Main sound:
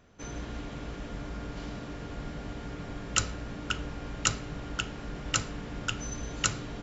valve